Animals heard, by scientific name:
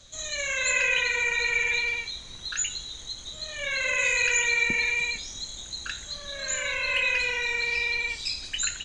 Leptodactylus podicipinus, Physalaemus albonotatus